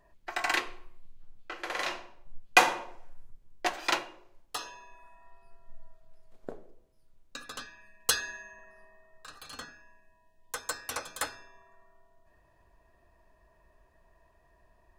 metal hits
hits, metal